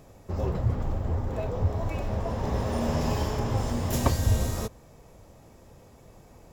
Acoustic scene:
bus